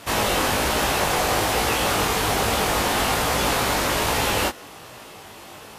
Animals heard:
Red-eyed Vireo